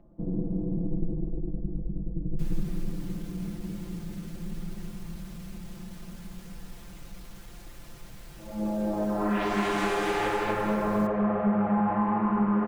Low Sci-fi Bladerunner
Some weird sci-fi sounds created on the synth, giving me the Bladerunner vibes.